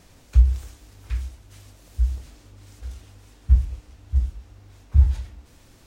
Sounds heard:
footsteps